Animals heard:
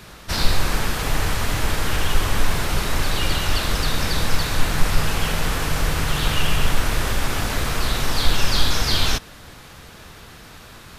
Ovenbird, Red-eyed Vireo